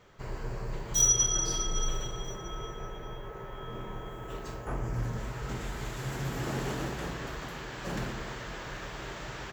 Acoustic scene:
elevator